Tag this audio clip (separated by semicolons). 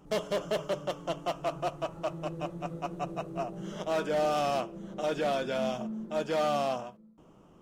horror; crazy; ghost; evil